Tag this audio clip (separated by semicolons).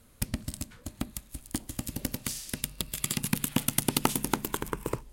scrape; scratch